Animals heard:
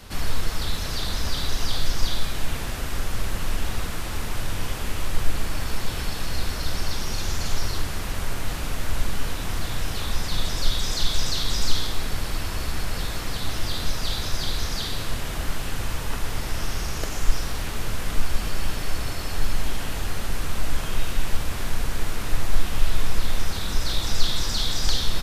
Dark-eyed Junco, Northern Parula, Ovenbird